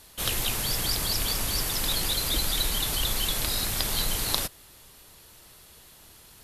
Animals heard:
Eurasian Skylark, Hawaii Amakihi